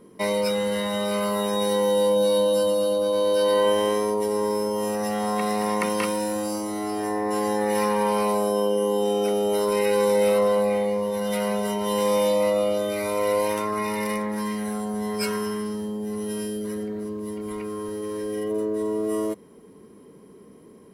Recorded with ZOOM H1 near the strings while I makes a drone sound with the Ebow. Guitar is a Jazzmaster. No amplifier used.